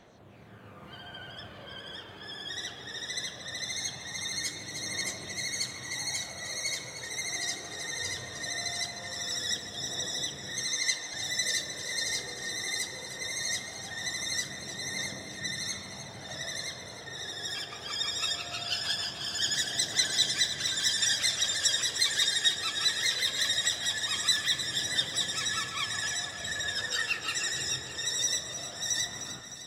20190323.kestrel.male.female
A male Lesser Kestrel (Falco naumanni) screeching, then answer from the female in her own distinctive voice. City hum in background. Recorded in late afternoon on my rooftop, using Audiotechnica BP4025 into Sound Devices Mixpre-3 with limiters off.